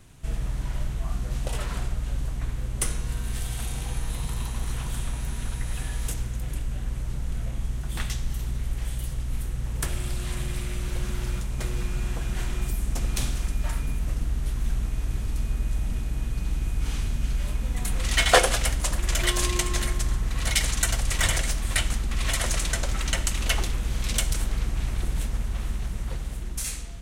I walk up to, and stop beside someone using a drink dispenser. Said person first uses the ice machine, then requests a drink from the machine. You can clearly hear the electrics at work as the dispenser goes to work filling the cup with a drink.
Another person dispenses ice after the last one.
beep, beeping, buzz, buzzer, buzzing, cup, dispense, dispenser, drink, fast-food, field-recording, fill, food, ice, ice-machine, liquid, motor, restaurant, water